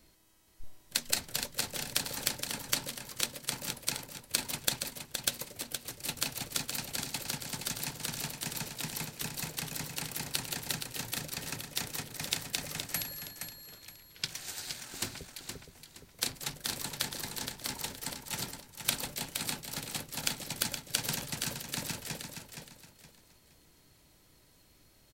manual typewriter with several end returns